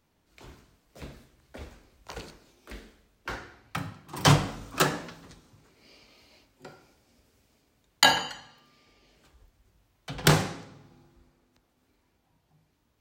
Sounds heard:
cutlery dishes, footsteps, microwave